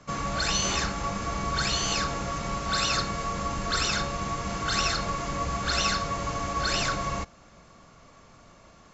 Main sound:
slide rail